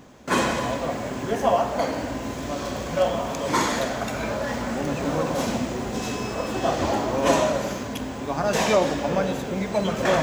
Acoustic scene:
restaurant